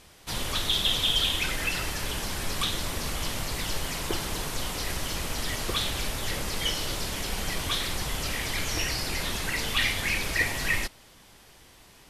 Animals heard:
Yellow-whiskered Greenbul